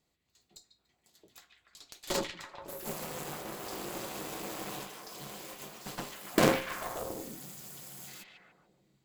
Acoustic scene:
kitchen